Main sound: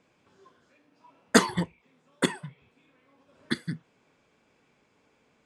cough